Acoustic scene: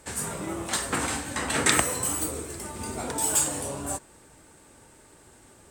restaurant